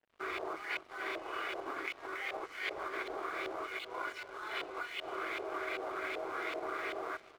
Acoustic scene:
subway